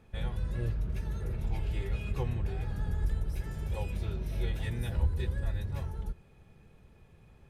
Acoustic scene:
car